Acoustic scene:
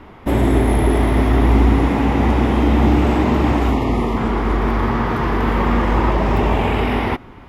street